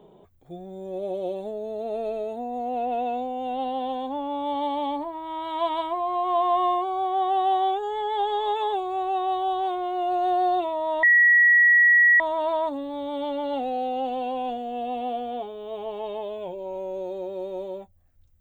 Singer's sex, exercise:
male, scales